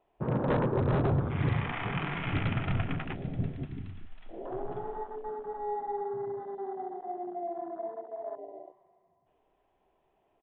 Halloween Werewolf Intro
More spooky Halloween sounds:
Please don't forget to credit TunePocket if you use our sounds. Thank you !
short, spooky, terror, background-sound, dark, scary, drama